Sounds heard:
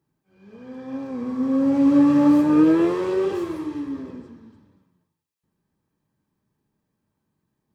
motorcycle, motor vehicle (road), vehicle